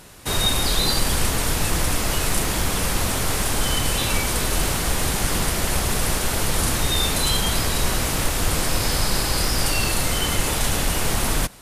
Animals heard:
Hermit Thrush, Orange-crowned Warbler